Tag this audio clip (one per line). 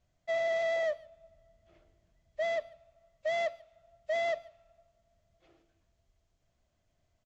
Yle
Steam-train
Train
Field-Recording
Vihellys
Tehosteet
Junat
Rautatie
Soundfx
Suomi
Rail-traffic
Railway
Juna
Yleisradio
Finland
Whistle
Raideliikenne
Trains
Finnish-Broadcasting-Company